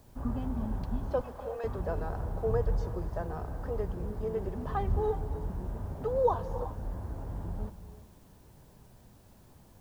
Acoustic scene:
car